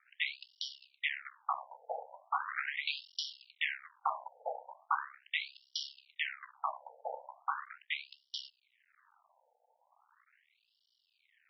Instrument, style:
drum kit, punk